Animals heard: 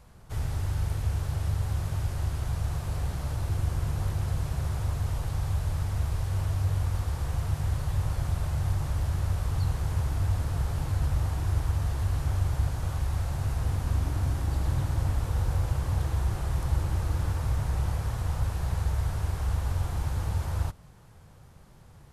unidentified bird